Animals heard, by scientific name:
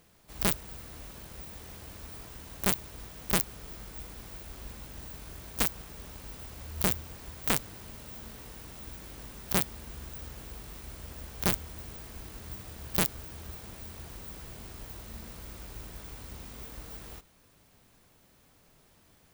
Poecilimon veluchianus